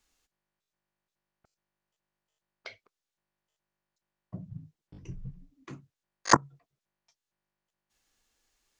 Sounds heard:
door open close, light switch